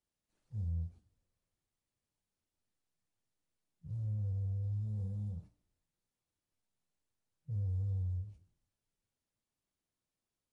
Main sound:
snoring